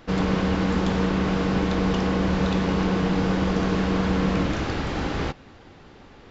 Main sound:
pump